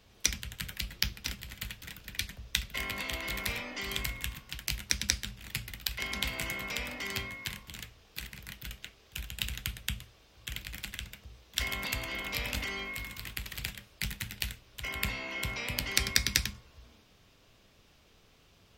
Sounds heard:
keyboard typing, phone ringing